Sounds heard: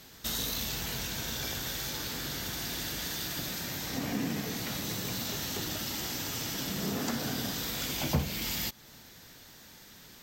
cutlery dishes, running water, wardrobe drawer open close